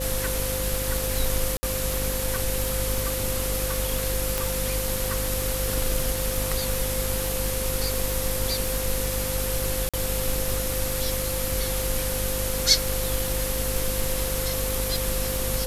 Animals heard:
Hawaii Amakihi